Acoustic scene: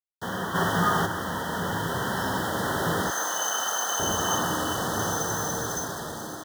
subway station